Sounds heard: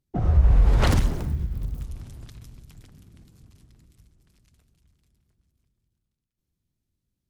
fire